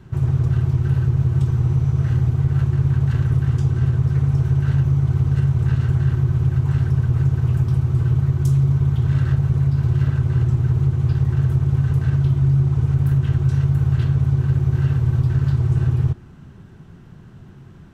Mitsubishi Pajero idle in Moscow traffic, exhaust, rear perspective - including some water drain running under the car.